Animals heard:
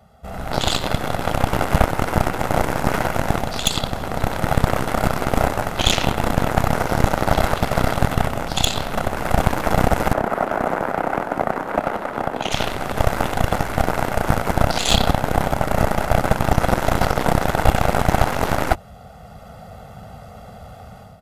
Blackburnian Warbler, Blue-headed Vireo, Brown Creeper, Hermit Thrush, Purple Finch